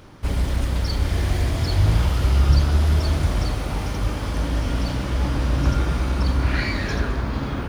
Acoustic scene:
residential area